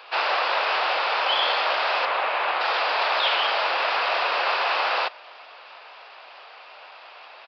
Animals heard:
Blue-headed Vireo